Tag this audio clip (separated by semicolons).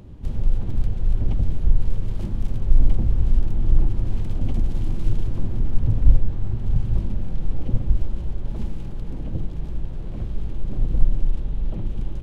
car; city; driving; field; inside; noise; raining; street; traffic; windshield; wiper